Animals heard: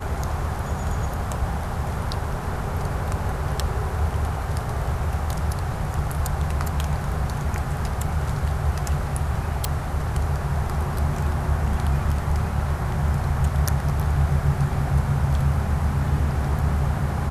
Black-capped Chickadee